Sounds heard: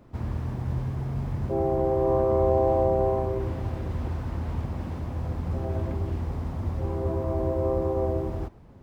train, rail transport, vehicle